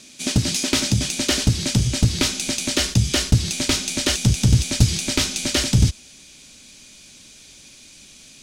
Jungle Break
Breakbeat 162bpm. programed using Reason 3.0 and Cut using Recycle 2.1.